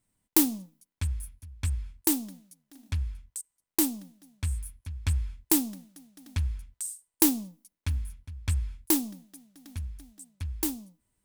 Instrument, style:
drum kit, rock